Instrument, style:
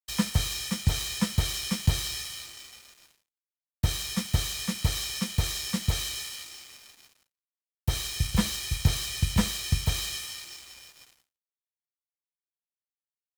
drum kit, rock